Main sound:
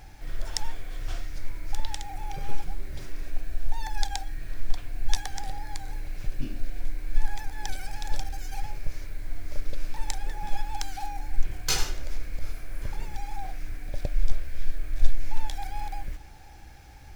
mosquito